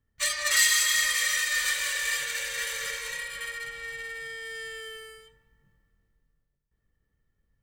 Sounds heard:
screech